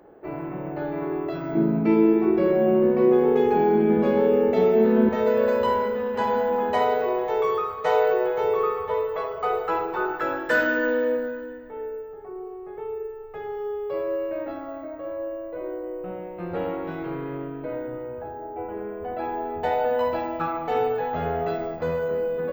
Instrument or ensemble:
solo piano